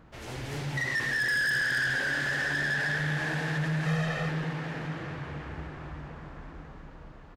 Car - Start fast in underground parking
A car starts fast in an underground parking - tires screeching - interior recording - Mono.
interior, start, tire, car